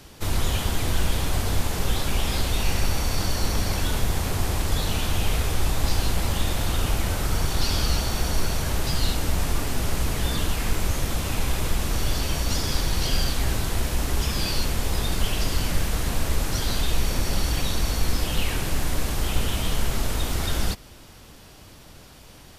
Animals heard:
Blue Jay, Dark-eyed Junco, Red-eyed Vireo